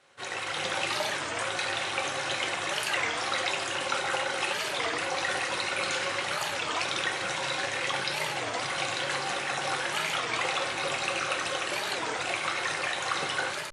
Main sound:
stream or river